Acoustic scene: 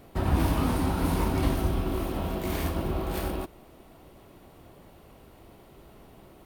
elevator